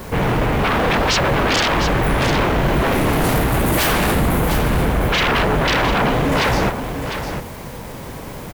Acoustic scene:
elevator